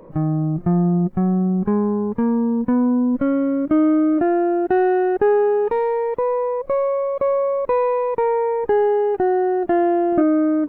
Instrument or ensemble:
electric guitar